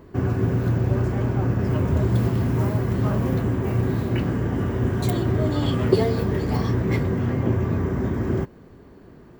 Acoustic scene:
subway